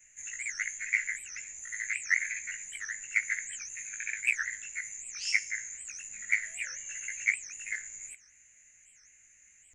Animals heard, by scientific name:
Dendropsophus minutus, Leptodactylus podicipinus, Physalaemus albonotatus, Pithecopus azureus